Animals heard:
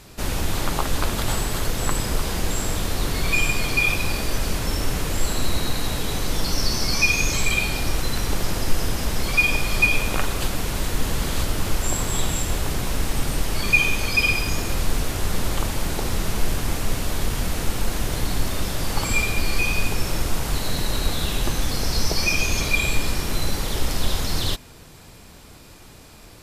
Blue Jay, Golden-crowned Kinglet, Northern Parula, Ovenbird, Winter Wren